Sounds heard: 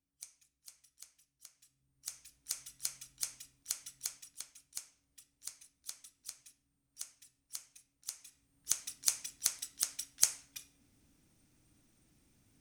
scissors, domestic sounds and home sounds